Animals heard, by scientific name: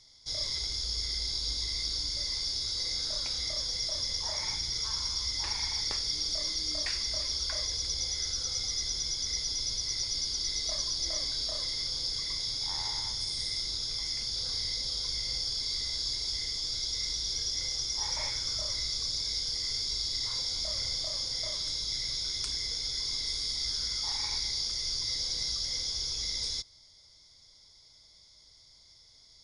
Boana albopunctata, Boana lundii